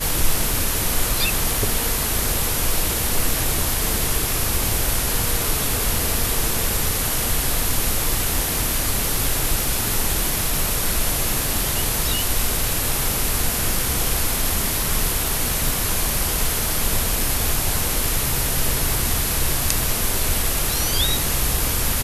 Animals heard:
Hawaii Amakihi